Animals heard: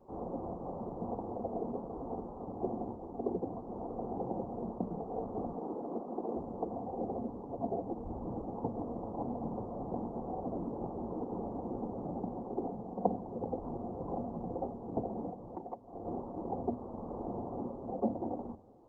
Cinnamon-chested Bee-eater